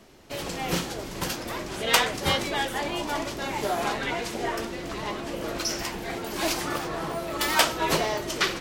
fast food restaurant ordering counter calling customer numbers busy american voices
numbers, restaurant, fast, food, calling, counter, voices, busy, customer, ordering